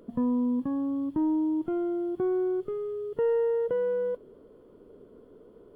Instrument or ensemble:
electric guitar